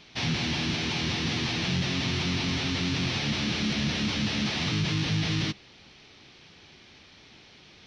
a nu rock sounding riff, palm muted recorded with audacity, a jackson dinky tuned in drop C, and a Line 6 Pod UX1.